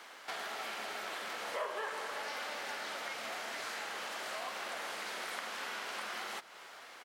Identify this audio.
4ch surround atmo recording of the Hauptplatz (Main Square) in Graz/Austria. It is a warm summer evening, lots of people are shopping and going about their business. An accordion player can be heard in the midfield, as well as trams from the nearby stop. The recorder is situated in front of the City Hall, facing outward toward the square. People can be heard walking and talking in the arcades of the City Hall in the rear, a dog on the square starts barking toward the end of the recording.
Recorded with a Zoom H2
These are the FRONT channels of a 4ch surround recording, mics set to 90° dispersion.